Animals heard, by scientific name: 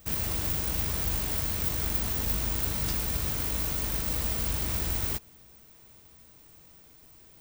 Antaxius spinibrachius